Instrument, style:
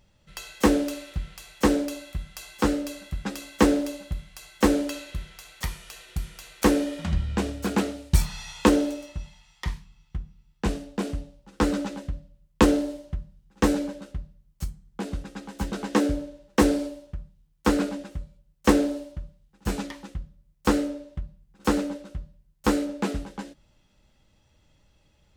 drum kit, dance